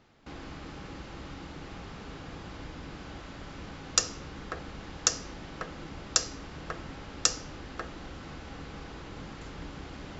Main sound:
valve